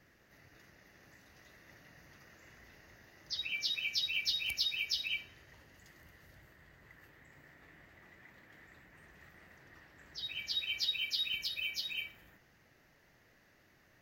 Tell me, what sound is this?
A Carolina Wren calling from a palm tree on a damp, spring, Florida day.